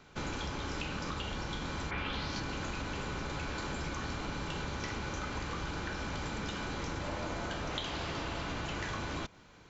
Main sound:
pump